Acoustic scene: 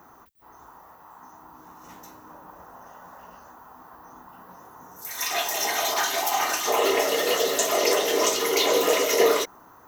restroom